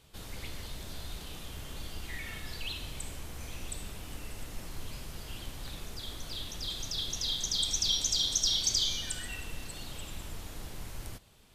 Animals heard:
Black-throated Green Warbler, Eastern Wood pewee, Ovenbird, Red-eyed Vireo, Veery, Wood Thrush